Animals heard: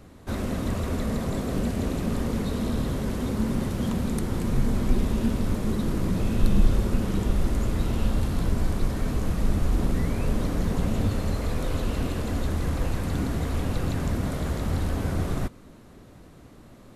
Northern Cardinal, Red-winged Blackbird